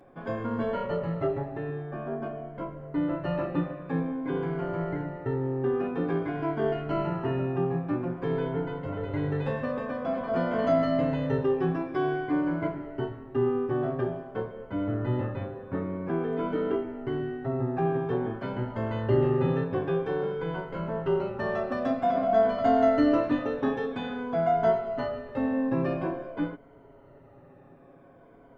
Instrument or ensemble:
solo piano